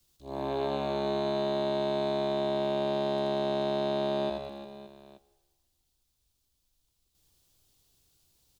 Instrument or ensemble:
accordion